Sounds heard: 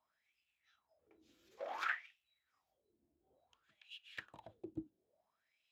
keyboard typing